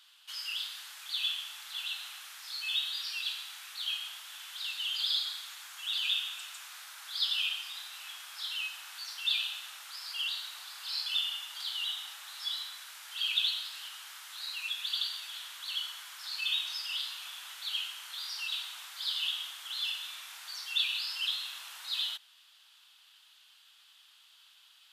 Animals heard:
Black-and-white Warbler, Red-eyed Vireo